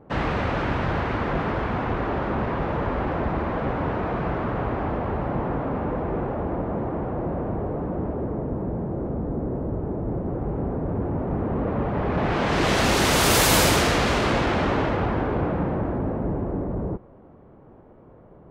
Made with modular synth
analog, experimental, modular